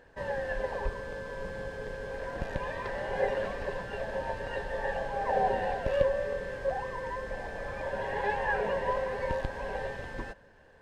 alien girls voices modulation chorus
electronic algorithmic sonic objects